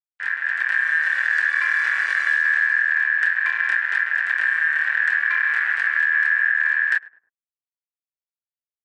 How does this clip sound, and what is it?
The story behind the sign of Scorpio (Scorpius) : The Giant Scorpion Hunter vs The Giant Human Hunter.
This is about the battle between Scorpio and Orion. The battle that was so lively, so remarkable, that it even caught the attention of Zeus, the God of the Sky and the Thunder.
Sounds used:
[2020-03-01].
[2020-03-01].
[2020-03-01].
The story:
It all began with the hunter Orion.
Orion was a giant, and a skilled hunter who used to hunt and kill animals. He one day made a bold claim - that he can kill all living creatures on Earth.
Orion threatened to kill all the creatures in the world, most possibly to impress Artemis, the Goddess of the Wilderness, among others.
Gaia, the Goddess of the Earth, heard about this, and felt that the creatures in the world, her children, were in danger.
She had to do something about Orion, and schemed together with Apollo, the God of the Light and the Art, and who was also the twin brother of Artemis, to assassinate Orion.